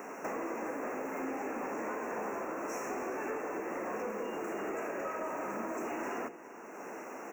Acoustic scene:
crowded indoor